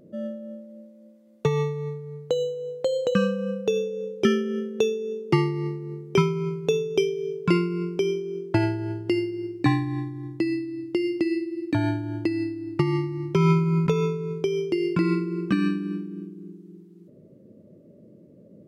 Yamaha PSS-370 - Sounds Row 4 - 16
Recordings of a Yamaha PSS-370 keyboard with built-in FM-synthesizer
Yamaha, FM-synthesizer, Keyboard